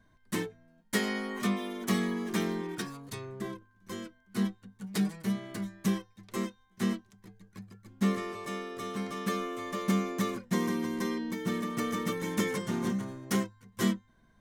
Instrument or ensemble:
acoustic guitar